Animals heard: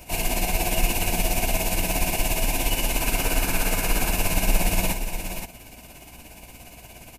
Blue-headed Vireo, Hairy Woodpecker